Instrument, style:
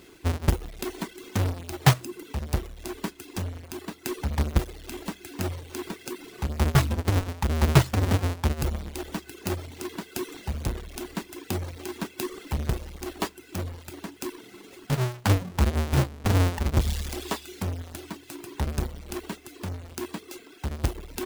drum kit, latin